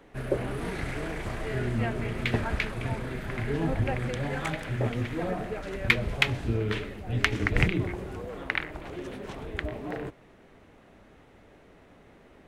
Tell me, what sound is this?
The sound of competitive boules during the French National Championships 2007. Includes the sounds of boules hitting each other and the backboard as well as the announcer.